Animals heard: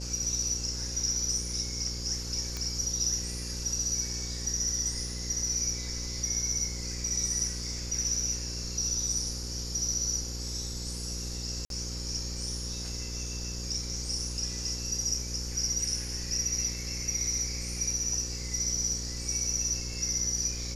Black-faced Antthrush, Buff-breasted Wren, Hauxwell's Thrush, Plumbeous Antbird, Screaming Piha, Thrush-like Wren, unidentified bird